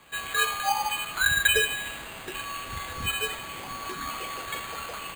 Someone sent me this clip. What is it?
morning birds and windchimes
Some morning birds and some of our windchimes.
chimes, birds, bird, windchimes